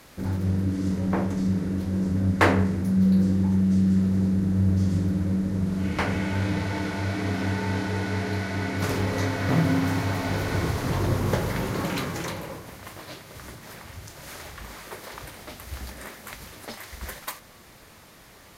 Aalen Hotel Lift Ride
This is a recording of walking from the car-park of the Ramada Treff (Aalen Germany) into the lobby, lift then entering my room.